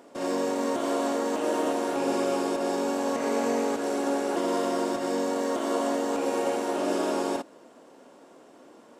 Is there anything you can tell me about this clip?
ethereal-loop
Short loop that has an ethereal feel to it.
angelic, breath, ethereal, heavenly, loop, mystical, synths, vocals